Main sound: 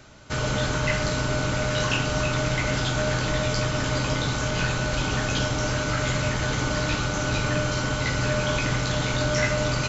pump